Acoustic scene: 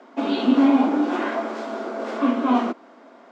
subway station